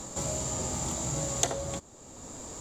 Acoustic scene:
cafe